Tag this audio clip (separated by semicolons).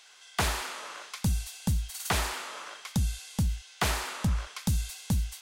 140; beat; bpm; drum; Dubstep; free; good; loop; mastering; mix; quality